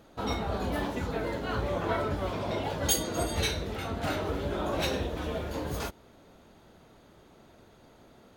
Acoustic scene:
restaurant